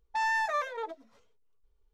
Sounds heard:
wind instrument and woodwind instrument, musical instrument, music